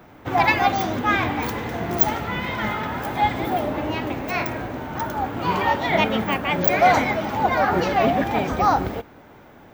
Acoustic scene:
residential area